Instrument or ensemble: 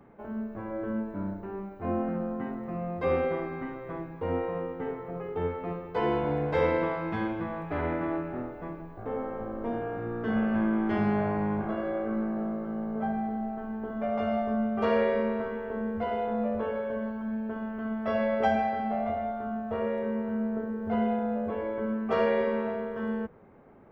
solo piano